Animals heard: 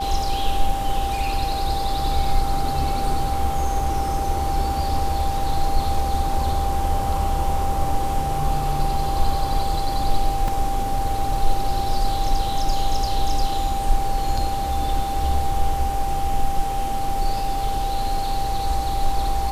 Black-capped Chickadee, Brown Creeper, Eastern Wood pewee, Ovenbird, Pine Warbler, Scarlet Tanager